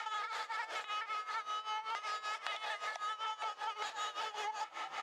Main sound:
mosquito